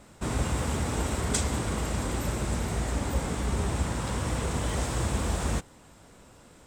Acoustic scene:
street